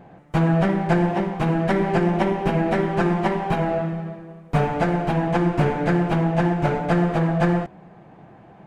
pan films=tiptoe
Some clips created for transition in a play. Originally for Peter Pan but maybe used for other plays.